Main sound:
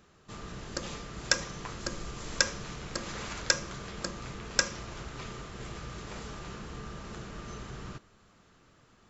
valve